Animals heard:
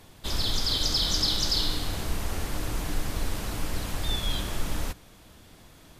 Blue Jay, Ovenbird